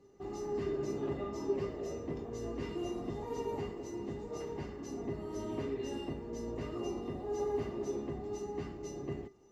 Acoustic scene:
cafe